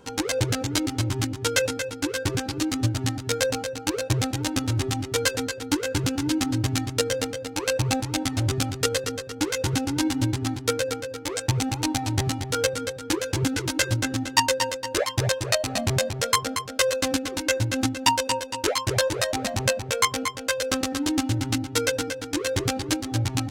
Someone Outside - Loop
A loop made in Native Instruments Kontakt. The library used is called Arpology by Sample Logic. BPM is 130 and I think the key is C.